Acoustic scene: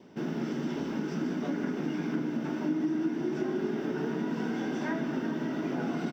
subway